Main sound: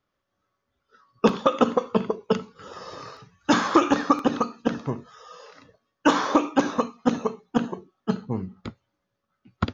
cough